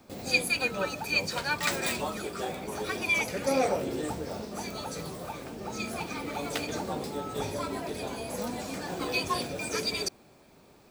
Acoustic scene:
crowded indoor